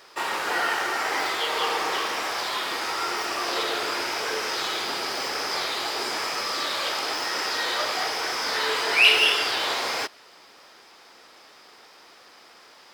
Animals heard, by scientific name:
Neotibicen pruinosus